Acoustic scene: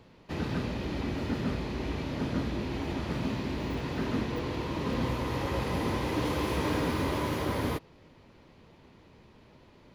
subway station